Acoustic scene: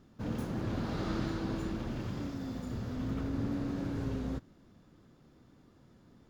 bus